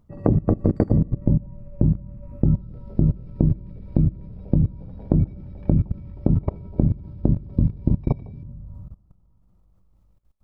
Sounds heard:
wind chime, chime, bell